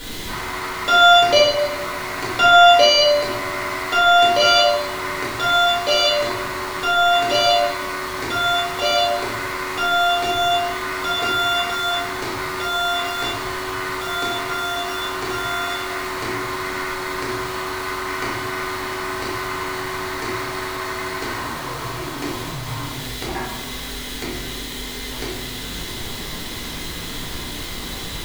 small, short sounds that can be used for composing...anything